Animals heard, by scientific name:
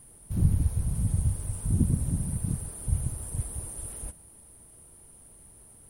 Glaucopsaltria viridis